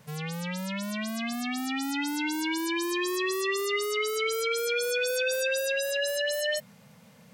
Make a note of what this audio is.
VALENTIN Alexis 2015 2016 UFO-engine
This final sound was generated from a whistle, created with frenquencies going from 300 Hz to 600 Hz, with an icreasing amplitude. A wah-wah effect was added to created a modular sound that seems like an engine from an unknown spaceship.